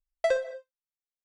Beep 06 double 2015-06-22
a sound for a user interface in a game
beep, user-interface, videogam